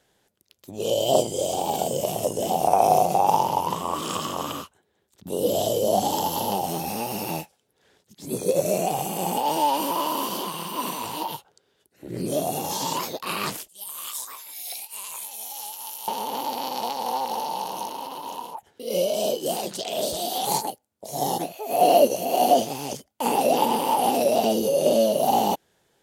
01 - weird/zombie voices original
A sample of me playing with my throat, weird talkings and zombie-like grunts.
Recorded with a PCM-D100.
recording, voice, zombie